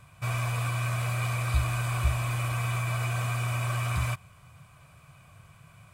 Seagate Barracuda 7200.14 - Slow Spinup - FDB
A Seagate hard drive manufactured in 2012 close up; spin up, writing, spin down.
This drive has 3 platters.
(st3000dm001)